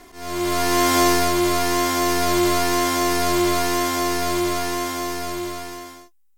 Electric Wave Noise 01
8bit, computer, cool, effect, electricity, old, original, retro, sample, school, sound, tune, wave, woosh